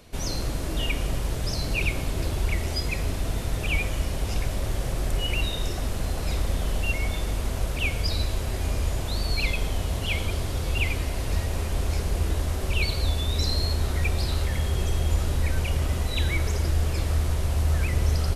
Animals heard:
Eastern Wood-Pewee, Gray Catbird